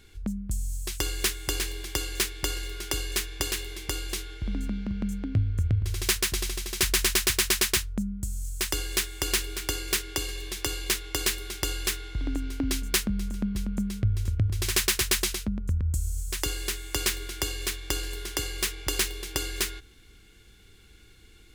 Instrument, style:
drum kit, afrocuban